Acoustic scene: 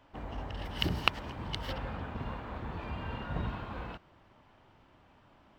residential area